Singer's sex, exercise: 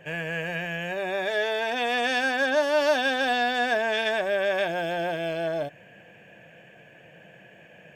male, scales